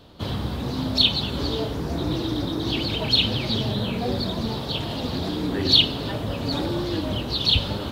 atmosphere-sunny-day-birds
Ambience of field of grass far form road. High noon, sunny day. Sounds of birds and hum of road far away. Recorded on Zoom H4n using RØDE NTG2 Microphone. No post processing.